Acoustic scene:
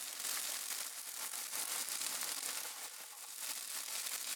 kitchen